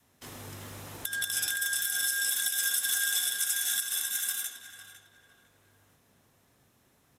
Coffee bean pour onto pan 1 (1)
Beans falling from 30cm height into metal containers
kitchen, bean, coffee, rain, patter, pan, falling, pea, shop, machine